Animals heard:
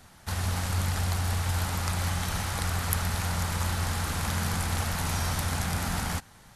Gray Catbird